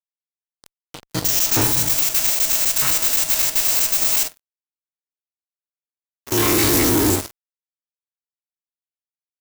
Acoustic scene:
kitchen